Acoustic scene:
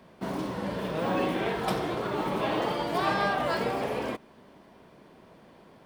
cafe